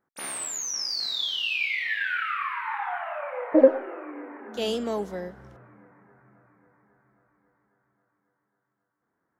Losing at a game in an arcade. This was created with GarageBand. Created on October 4th.
Thanks!